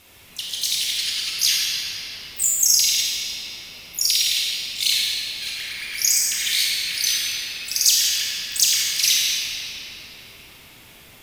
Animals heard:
White-browed Sparrow-Weaver